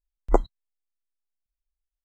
stone footstep 5
Footsteps on stone recorded with a Zoom Recorder
footsteps, field-recording, walking, steps, walk, step, stone, feet, foot, footstep